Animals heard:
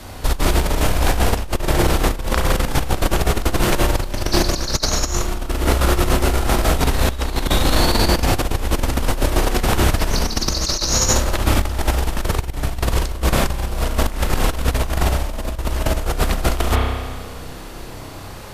Black-throated Blue Warbler, Ovenbird